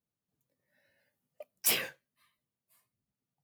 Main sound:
sneeze